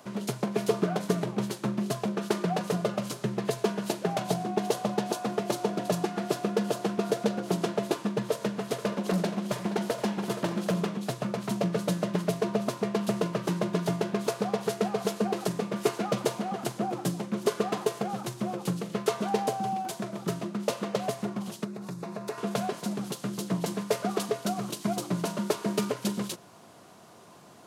Africa Pavillion Drum Jam
Recording of a rather hot impromptu African drum jam made at the Africa Pavillion, World Expo, Shanghai China.
Sony PCM-D50